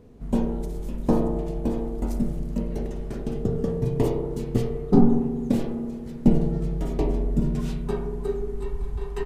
metal arythmic hits
hitting in metal can, good stuff to slice, H4 stereo rec
metal, hits, ambient